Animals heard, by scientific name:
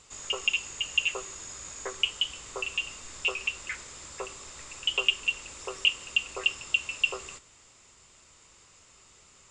Boana faber, Sphaenorhynchus surdus